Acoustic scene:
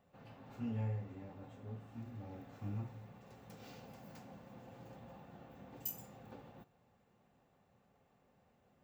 elevator